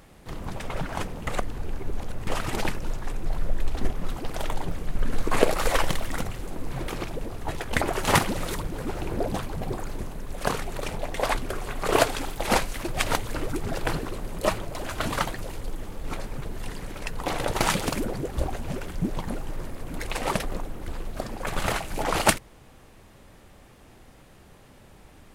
santorini waves port
Waves recorded in Santorini main port.
boiling, greece, port, sea, waves